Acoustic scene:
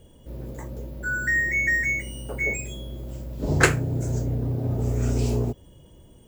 kitchen